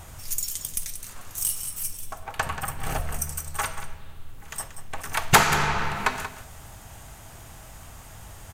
Lock Door Open, key,
Open, Door, Lock